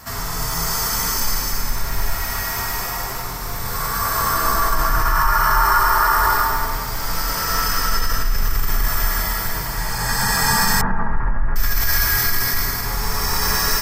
Distant horror ambient
A sound i created in audacity using paulstretch and a couple of pitch, tempo and trebble boost effects.
Ambience, Ambient, Horror, Scary, Suspense, Thriller